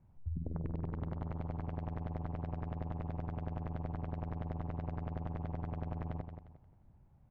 Modulation engine starts and runs.